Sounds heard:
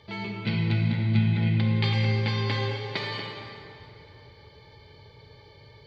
electric guitar, guitar, plucked string instrument, musical instrument, music